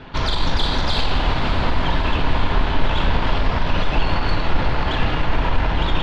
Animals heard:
Black-throated Green Warbler, Ovenbird, Pine Warbler, Red-eyed Vireo